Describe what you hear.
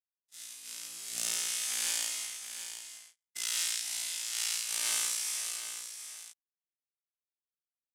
Electric Source
Buzzing, Buzz, Electricity